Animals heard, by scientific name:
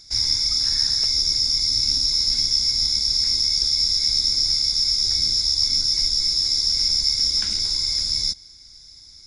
Boana albopunctata